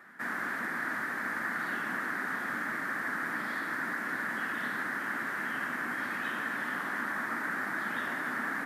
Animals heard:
Red-eyed Vireo, Scarlet Tanager